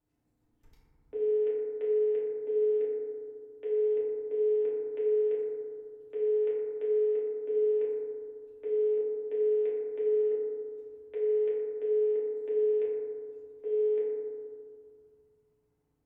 I tried to Call a friend an recorded the Signal-Sound.
Busy-Signal, Call, Handy